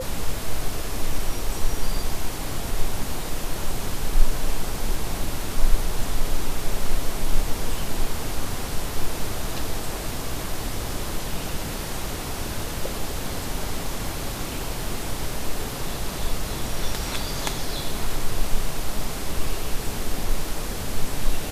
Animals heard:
Black-throated Green Warbler, Ovenbird